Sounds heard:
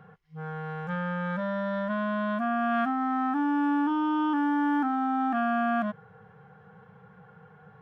wind instrument and woodwind instrument, musical instrument, music